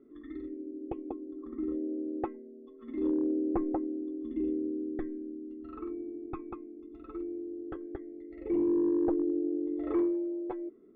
Few tones on african kalimba. Could be used as refrain in a song, for example.
romantic, refrain, sequence